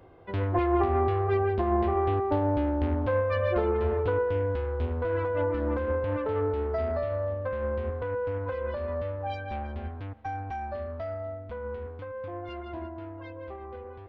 Lost Moons -=- Cosmos Blanket
A far out melody for you to enjoy... o_0